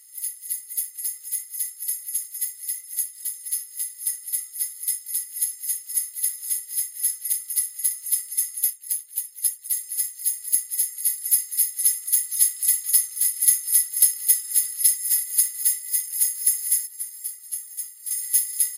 sleigh bells recording.7ST fade
Hand sleigh bells recorded on Tascam DR22.
Fades in and out.